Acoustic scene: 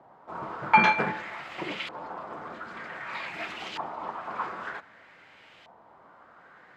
kitchen